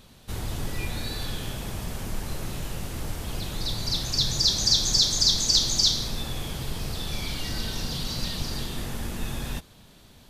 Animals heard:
Blue Jay, Hermit Thrush, Ovenbird, Red-eyed Vireo, Wood Thrush